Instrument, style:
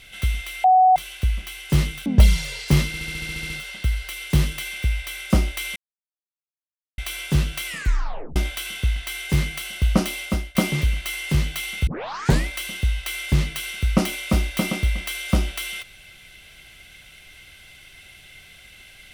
drum kit, dance